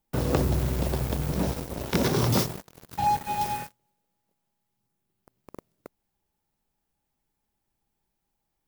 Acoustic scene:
elevator